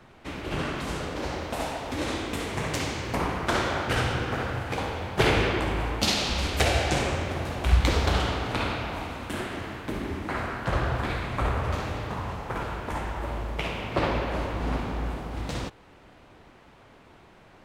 Two people running up and down a staircase and left and right through a hall in a large empty building.
feet, large, run, running, space, staircase, stairs